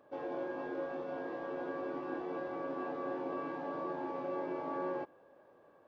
white noise +paulstretch+delay
audacity, noise, paulstretch